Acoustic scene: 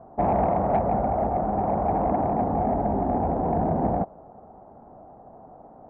residential area